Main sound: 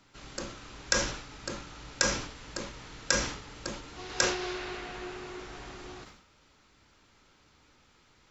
valve